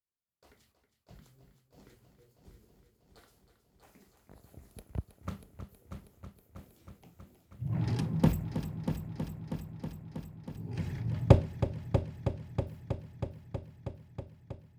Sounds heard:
footsteps, wardrobe drawer open close